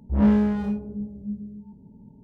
Some of the glitch / ambient sounds that I've created.
glitch, reaktor